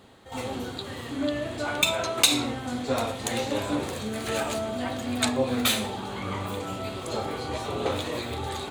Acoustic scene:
restaurant